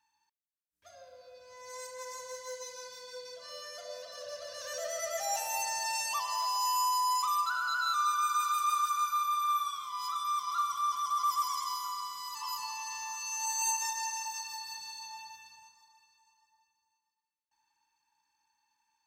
DiZi Chinese Flute Sample 2
flute, chinese, relaxation, dizi, asian, instrument, new, relaxing, age